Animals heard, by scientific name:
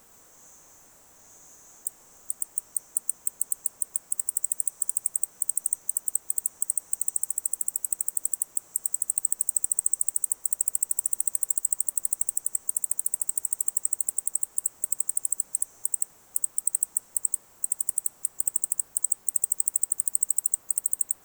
Decticus albifrons